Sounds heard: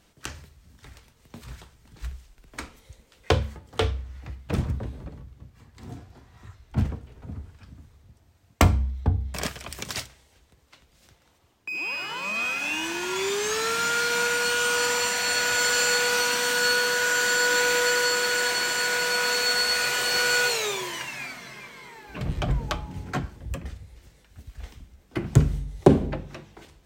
footsteps, vacuum cleaner, wardrobe drawer open close